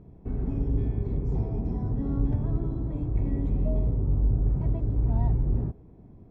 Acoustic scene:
car